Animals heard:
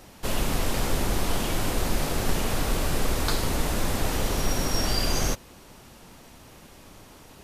Black-throated Green Warbler